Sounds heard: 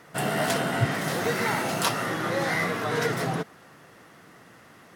traffic noise and roadway noise, motor vehicle (road), vehicle